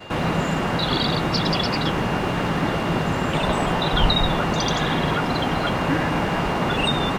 01.Morning-in-Staffin
Early morning in Staffin. We hear Robins and Blackbirds, crows and barking dog its voice echoes off the cliffs of Quiraing. Faint tricklin gof water in the boggy meadow. Distant voice of a conversation and people getting in a car at the end of the recording.